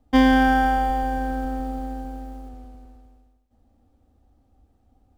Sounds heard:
acoustic guitar, guitar, plucked string instrument, musical instrument, music